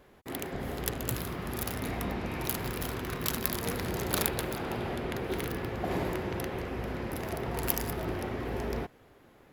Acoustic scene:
subway station